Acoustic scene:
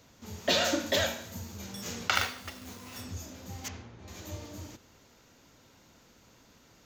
restaurant